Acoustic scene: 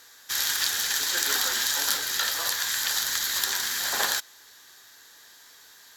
restaurant